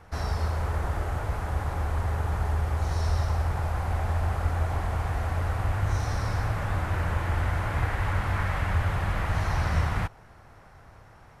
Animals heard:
Gray Catbird